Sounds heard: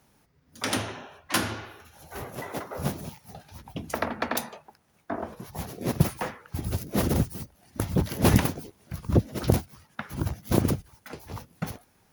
door open close, footsteps